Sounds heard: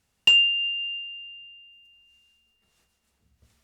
glockenspiel, mallet percussion, percussion, musical instrument, music